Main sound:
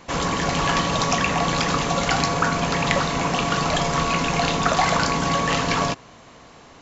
pump